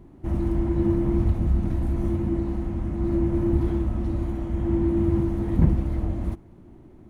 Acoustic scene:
bus